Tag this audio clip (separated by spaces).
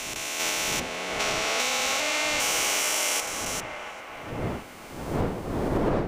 creaking door open